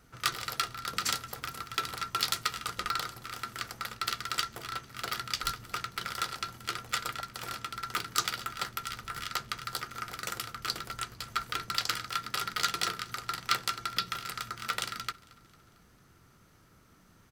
Rain Gutter Downspout
Water running down a gutter downspout hitting the bottom.
Recorded with a Zoom H2.
drops, rain